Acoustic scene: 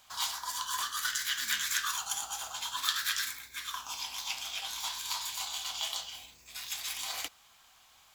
restroom